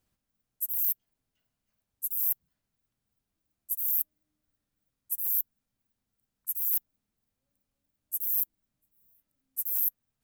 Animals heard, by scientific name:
Ephippiger diurnus